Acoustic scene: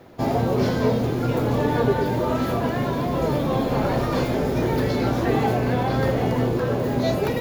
crowded indoor